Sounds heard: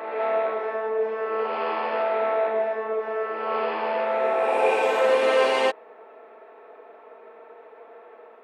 singing, musical instrument, human voice, music